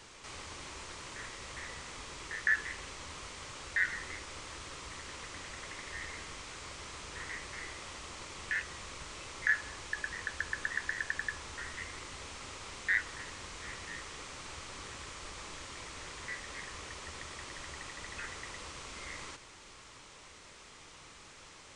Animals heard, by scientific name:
Boana bischoffi